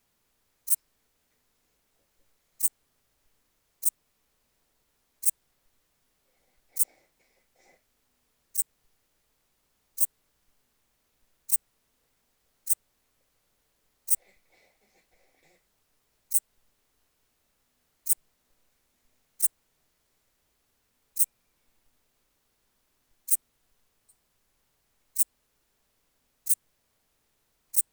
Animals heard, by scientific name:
Eupholidoptera megastyla